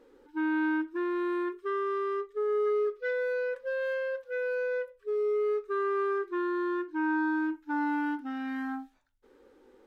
Clarinet - C natural minor - bad-tempo-staccato
Part of the Good-sounds dataset of monophonic instrumental sounds.
instrument::clarinet
note::C
good-sounds-id::7716
mode::natural minor
Intentionally played as an example of bad-tempo-staccato
clarinet, Cnatural, good-sounds, minor, neumann-U87, scale